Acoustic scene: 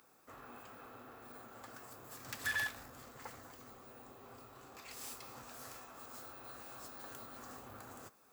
car